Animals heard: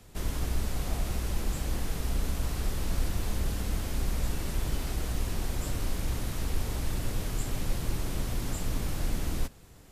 Hermit Thrush